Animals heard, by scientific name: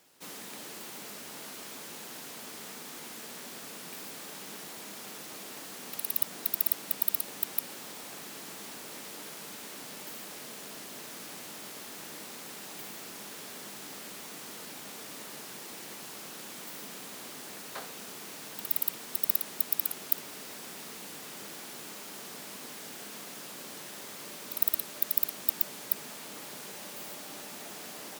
Barbitistes obtusus